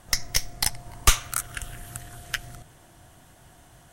Opening a pop can, recorded with mini-disc.